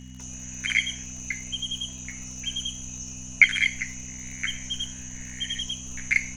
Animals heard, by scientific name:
Pithecopus azureus